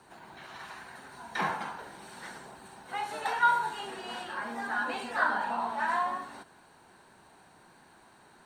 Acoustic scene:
cafe